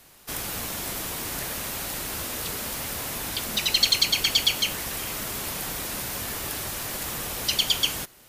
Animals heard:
Mariqua Sunbird